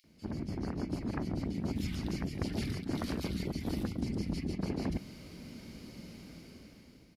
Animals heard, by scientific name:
Cicada orni